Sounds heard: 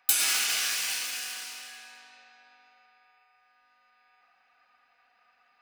hi-hat, cymbal, percussion, musical instrument, music